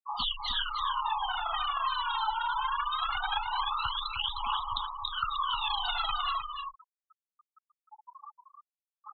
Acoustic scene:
restroom